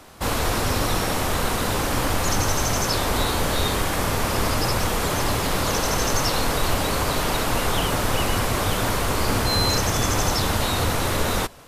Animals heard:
Mountain Chickadee, Western Tanager